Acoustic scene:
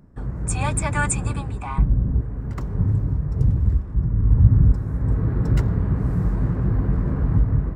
car